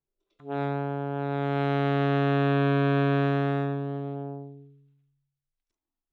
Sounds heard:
wind instrument and woodwind instrument, musical instrument, music